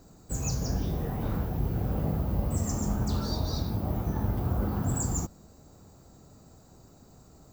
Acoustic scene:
residential area